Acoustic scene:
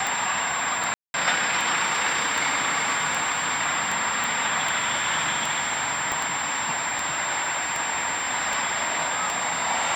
street